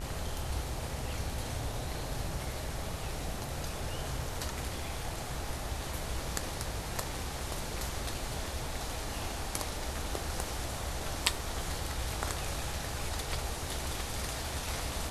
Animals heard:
unidentified bird